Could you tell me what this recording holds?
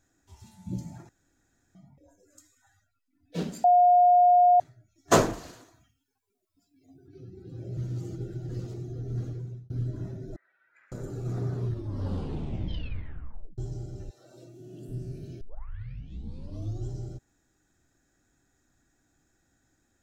Elevator, second floor
An elevator ride to second floor (to outside) in an Istanbul Metro (Subway).